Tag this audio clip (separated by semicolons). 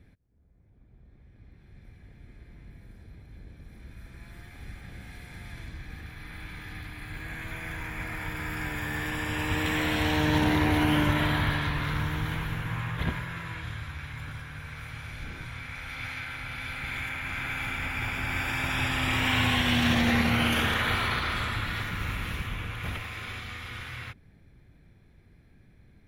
by; group; pass; snowmobiles